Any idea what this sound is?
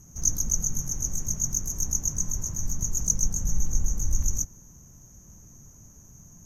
Crickets sounds. While recording,Fanny moves around (swing?.the idea is...experiencing with our body + nature, trying not to use software to create effects.